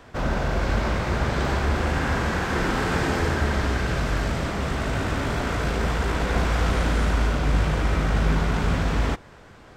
Tower Garage ruff--16
field recording from top of the garage in shopping centre
field, traffic